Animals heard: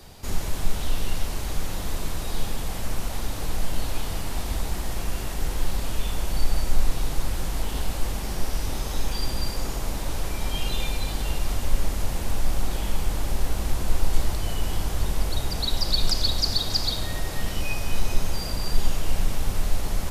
Black-throated Green Warbler, Hermit Thrush, Ovenbird, Red-eyed Vireo